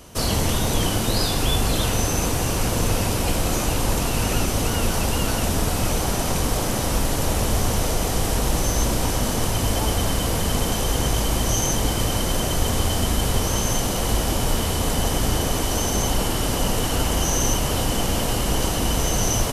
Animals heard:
Rufous-breasted Wren